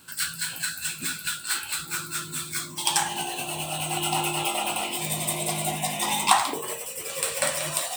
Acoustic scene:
restroom